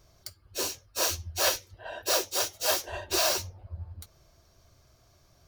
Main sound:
sniff